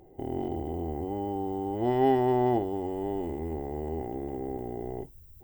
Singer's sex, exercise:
male, arpeggios